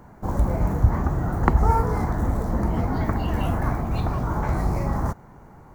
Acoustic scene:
residential area